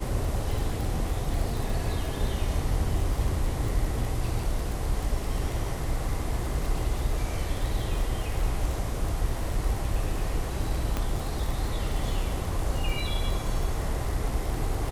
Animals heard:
Veery, Wood Thrush